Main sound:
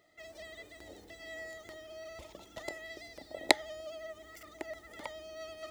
mosquito